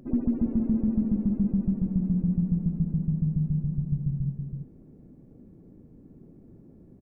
used intensively in the final chapter of "Ambienta" soundtrack! i'm proud enough of this sound that I have tried to design and re-produce for along time till obtaining a satisfactory result (i realized the square waveform was the key!!). it's a classic moog sweep you can ear in many many oldschool and contemporary tunes (LCD Soundsystem "Disco Infiltrator"; Luke Vibert "Homewerks"; Beck "Medley of Vultures" ..just to make a few examples). sound was bounced as a long sweep, then sliced as 6 separate perfectly loopable files to fit better mixes of different tempos: first 2 files is pitching up, pt 2 and 3 are pitching down, last 2 files are 2 tails pitching down. Hope you will enjoy and make some good use (if you do, please let me ear ;)